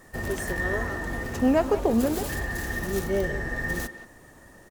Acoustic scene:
subway